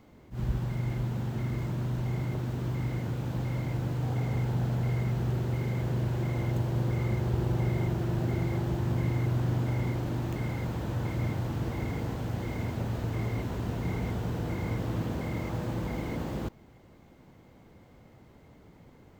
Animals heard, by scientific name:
Oecanthus rileyi